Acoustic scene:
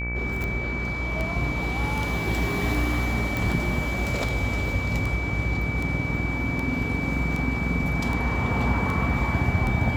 street